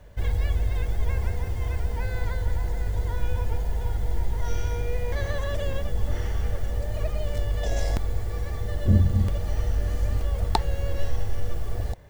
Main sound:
mosquito